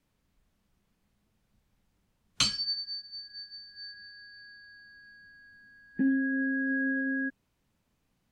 Tuning Fork and Ukulele
The sound of a tuning fork applied to a tenor ukulele.
Foley, Fork, Tuning, Ukulele